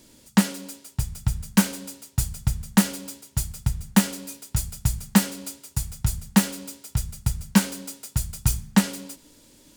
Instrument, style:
drum kit, rock